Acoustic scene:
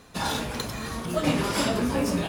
crowded indoor